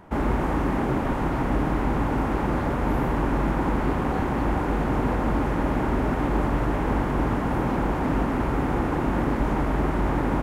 AUH Inflight ambience HPON
Etihad Airways - BOEING 777-300ER Business Class Cabin - In-flight ambience 2 minutes duration during a quiet time.
Stereo recording, LOW frequencies filtered (High-pass). Edirol R09HR with Sound Professionals Binaural mics positioned on blanket over lap.